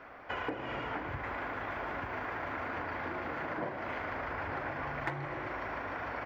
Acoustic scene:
residential area